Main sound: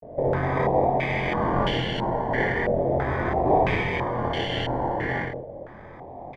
sniff